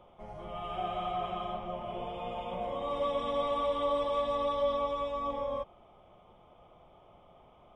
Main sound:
singing